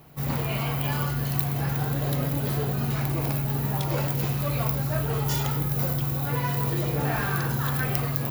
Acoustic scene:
restaurant